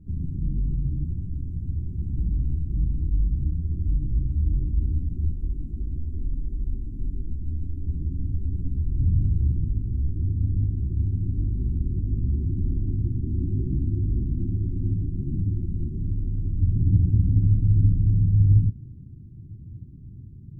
Sci-Fi Horror Ambience
A sci-fi horror ambient track made from distorted mouth noises.
uneasy, mouthness, science-fiction, unease, mouth, ambience, stereo, horror, atmosphere, mouthymouth, ambient, drone, ominous, dark, atmospheric, sci-fi, scifi